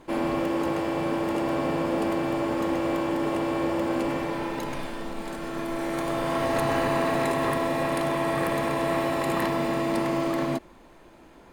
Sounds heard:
printer, mechanisms